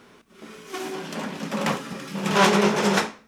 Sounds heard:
squeak